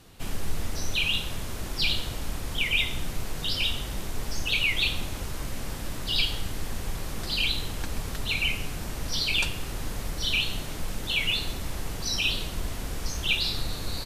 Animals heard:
Black-throated Blue Warbler, Red-eyed Vireo